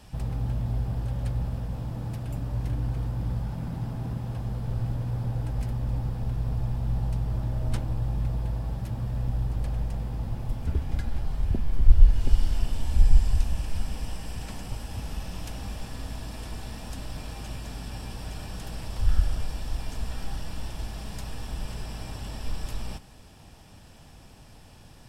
Machine Multi Stage
multi stage machine